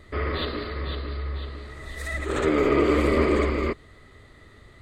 Scary Demon Haunting Sound - Adam Webb - Remix 2
This is an edit, so full credit should go to SoundBible and Adam Webb.
Halloween, creepy, demon, haunted, haunting, possessed, scare